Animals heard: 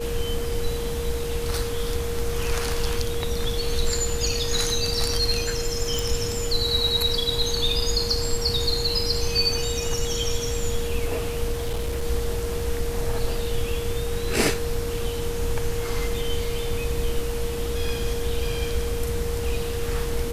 Blue Jay, Eastern Wood pewee, Hermit Thrush, Red-eyed Vireo, Winter Wren